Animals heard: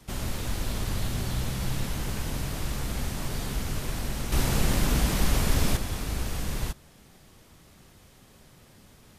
Ovenbird